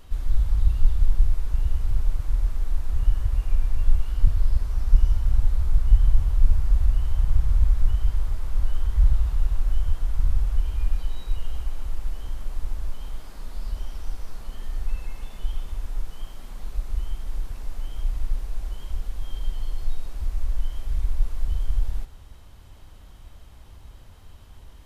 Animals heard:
Hermit Thrush, Northern Parula, Ovenbird